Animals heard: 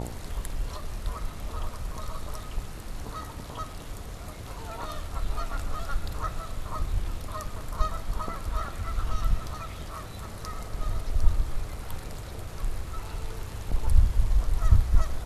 Canada Goose